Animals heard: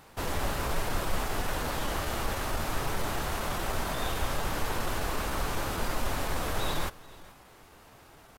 Blue-headed Vireo